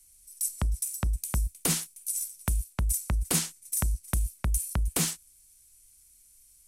Dubstep loop 145BPM
hat, hi, 145, drums, hihats, kicks, drumstep, snares, dnb, drumnbass, bpm, drumandbass, dubstep